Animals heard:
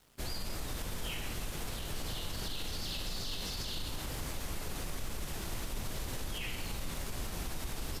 Black-throated Blue Warbler, Eastern Wood pewee, Ovenbird, Veery